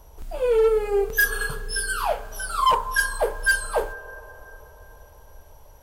This was shortened (to about 4 seconds long) and edited in an attempt to make it sound more like a younger pup.
pup, whine, animal, puppy, cry, whimper, yelp